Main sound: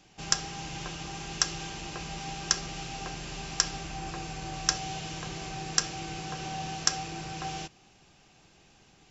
valve